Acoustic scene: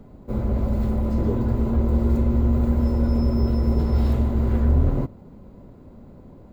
bus